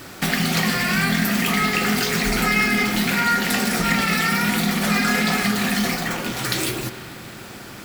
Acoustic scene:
restroom